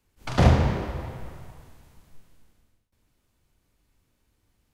While recording some birds with a Zoom H2, a gate was closed in the courtyard at night.
castle, closing, courtyard, door, falling, forced, gate, hideout, lair, lock, locked, locking, night, opening, slam